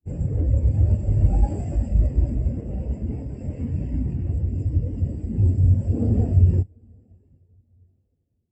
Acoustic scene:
street